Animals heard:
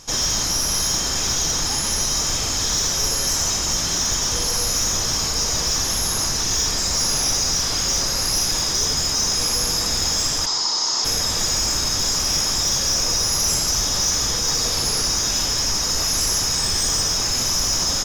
Amazonian Motmot, Speckled Chachalaca, unidentified bird